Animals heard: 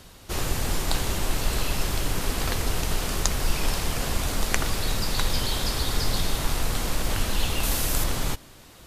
Ovenbird, Red-eyed Vireo